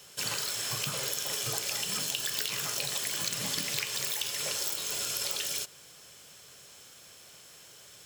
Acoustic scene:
restroom